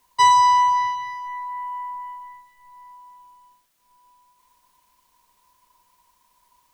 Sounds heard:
keyboard (musical), musical instrument, music